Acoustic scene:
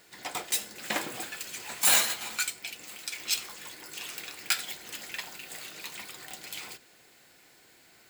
kitchen